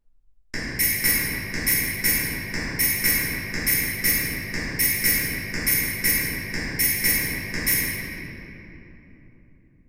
Sincopa suave(ejercicio1)
Sonido con sincopa suave